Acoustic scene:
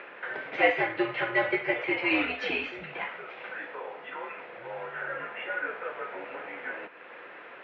bus